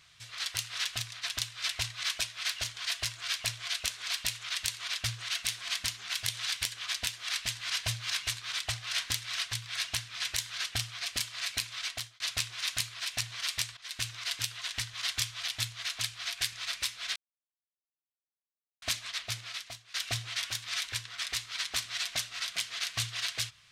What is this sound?
Very large Yoruba Shekere recorded with AKG C414 (Cardioid) with Fredenstein preamp and a little compression.
Africa, Beads, Cowrie-shells, Gourd, large-shekere, London, Nigeria, Shaker